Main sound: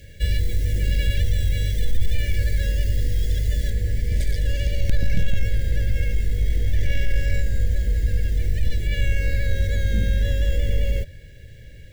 mosquito